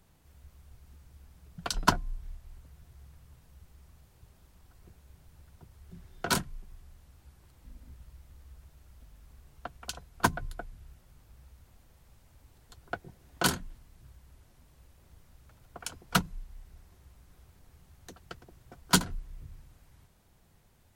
Turn signal switch on a Mercedes Benz 190E, shot from the passenger seat with a Rode NT1a.